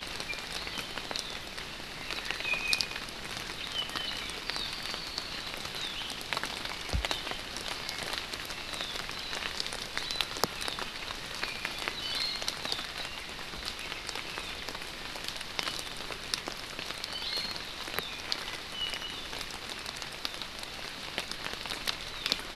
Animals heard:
Apapane, Iiwi